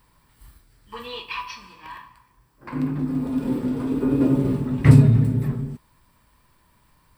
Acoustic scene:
elevator